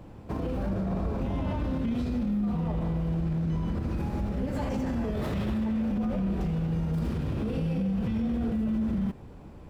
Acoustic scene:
cafe